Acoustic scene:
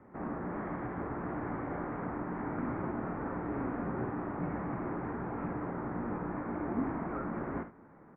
park